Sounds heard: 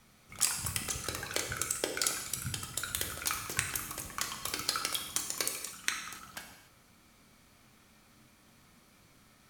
drip, liquid